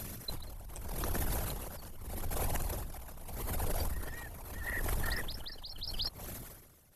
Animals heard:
Erckel's Francolin, Hawaii Amakihi